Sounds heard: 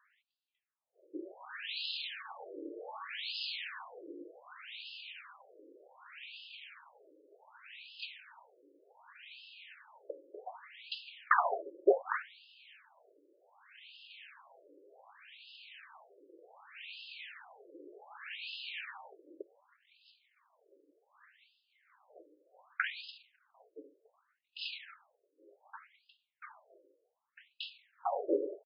running water, window open close